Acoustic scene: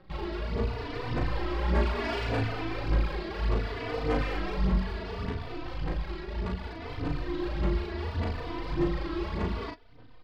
street